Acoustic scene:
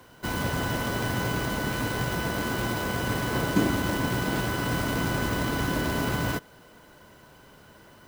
elevator